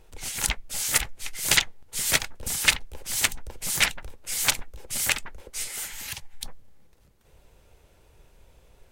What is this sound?
Flipping through pages 2. Recorded with Behringer C4 and Focusrite Scarlett 2i2.